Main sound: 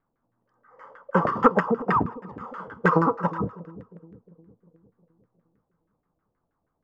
cough